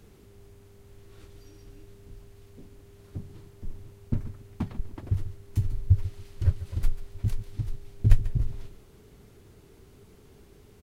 Descending Stairs (from cupboard)
The sound of coming down the stairs recorded from inside the cupboard under the stairs.
Recorded with a Zoom H1.
steps, wood, wooden, descend, stairs, staircase, footsteps, descending, floor